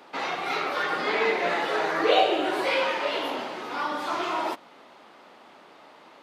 School Kids At Lunch iPhone
School kids recorded in the cafeteria during their lunch hour.
cafeteria, child, children, kid, kids, loud, lunch, school, shouting